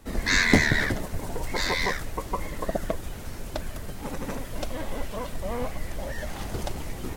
animals cormorants inside nest loud wings mono DPA4061
This ambient sound effect was recorded with high quality sound equipment and comes from a sound library called Cormorants which is pack of 32 audio files with a total length of 119 minutes. It's a library recorded in the colony of the Cormorant birds. Recordings in this library features sound of more than 1000 birds singing at the same time, including recording from nests of the nestlings and seagulls.
ambient, animals, atmo, atomosphere, beast, bird, birds, colony, cormorant, design, forest, location, monster, natural, nature, nest, nestlings, sound